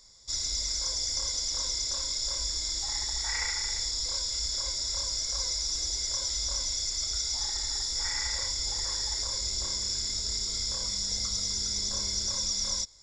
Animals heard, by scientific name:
Boana albopunctata, Boana lundii